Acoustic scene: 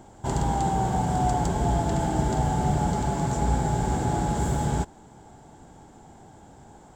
subway